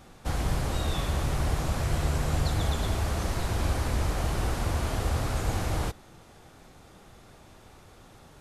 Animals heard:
American Goldfinch, Blue Jay